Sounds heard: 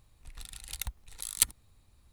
camera, mechanisms